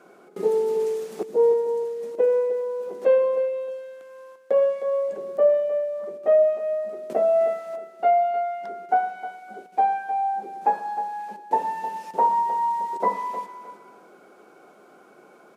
Piano sounds - C3-C6 chromatic scale, slow